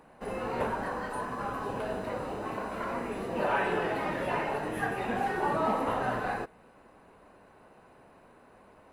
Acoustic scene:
cafe